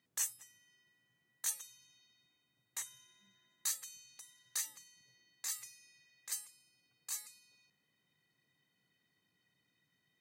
Mysounds LG-FR Imane-diapason
Sounds recording from Rennes
CityRings, Rennes, France